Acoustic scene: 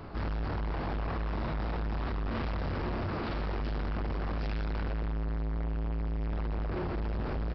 elevator